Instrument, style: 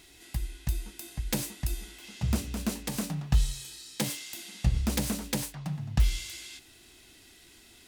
drum kit, rock